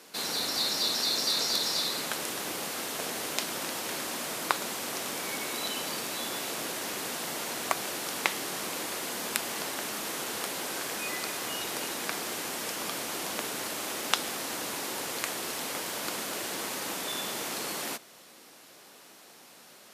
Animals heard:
Hermit Thrush, Ovenbird